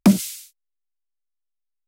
Dubstep Snare 8
A fully synthesized snare that was heavily processed and over-sampled.
processed, glitch, hard, snare, adriak, FL-Studio, pitched, over-sampled, punchy, hop, dubstep, skrillex, dnb